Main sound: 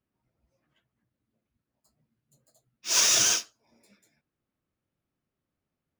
sniff